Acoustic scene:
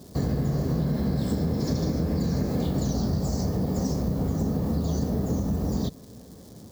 residential area